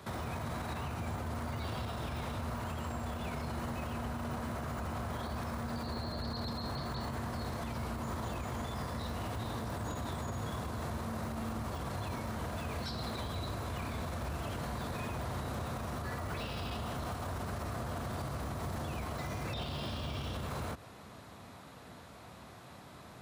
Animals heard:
Red-winged Blackbird, Song Sparrow